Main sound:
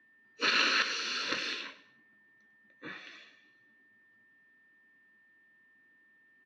sniff